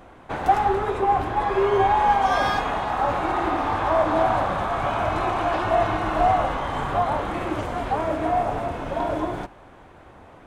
ENTREVISTA-2-T026 Tr5 6
a mob ambient in mexico to commemorate the killed students in 1968... streets, crowd, students, people, mexico, everything in spanish